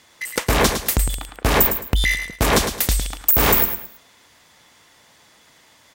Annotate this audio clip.
AbstractBeatsFull 125bpm02 LoopCache AbstractPercussion
Abstract Percussion Loop made from field recorded found sounds